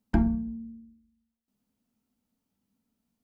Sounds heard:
bowed string instrument, musical instrument, music